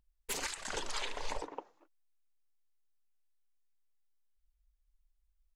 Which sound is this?
Gut Rip (Unbladed)
The unbladed version of the Gut Rip, made without the "schwing" sample. A juicy and slightly comical gore effect.
By the way, changing the rate of this sample gives some alternatives - these alternatives make the sound more akin to a impact sound if sped up or "gore explosion" if slowed down.
The articles used were out of date eggs.
blood, cartoony, comical, flesh, gore, gut, guts, rip, squidgy, tear